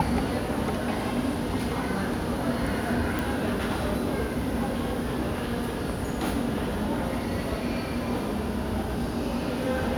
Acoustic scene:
cafe